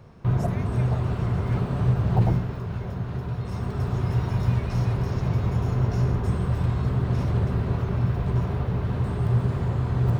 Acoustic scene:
car